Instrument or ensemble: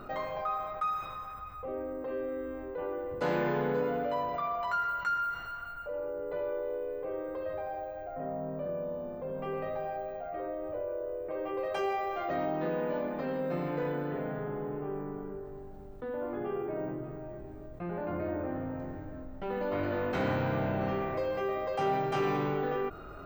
solo piano